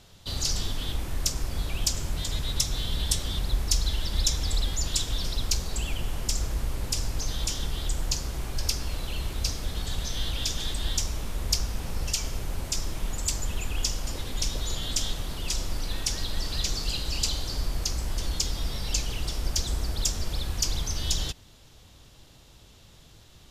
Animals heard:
Black-capped Chickadee, Black-throated Blue Warbler, Ovenbird, Red-eyed Vireo